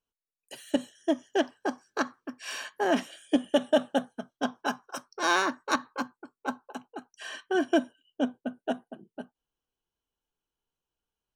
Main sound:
laughter